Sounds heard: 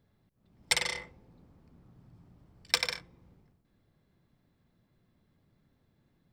bicycle, vehicle